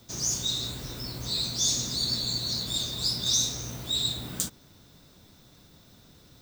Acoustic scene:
park